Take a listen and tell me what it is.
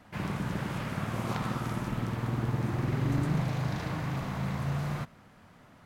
traffic village winter +truck backup beeps and pass by Quaqtaq, Nunavik
traffic, winter, village